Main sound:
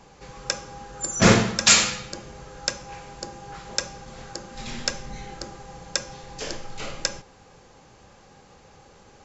valve